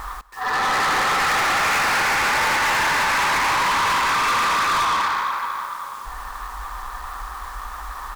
a drone produced from heavily processed recording of a human voice
processed, voice